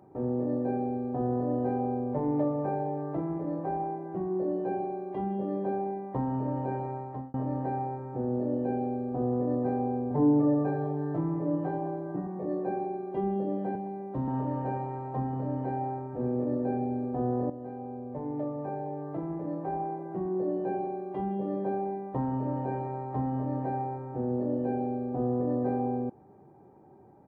Piano loops 055 octave long loop 120 bpm
120, 120bpm, bpm, free, loop, Piano, pianomusic, reverb